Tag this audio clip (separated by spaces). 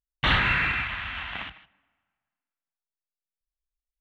industrial drum-hit processed beat short